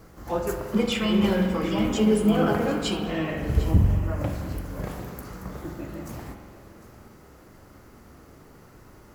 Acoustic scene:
subway station